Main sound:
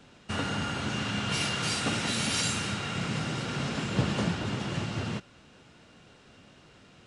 train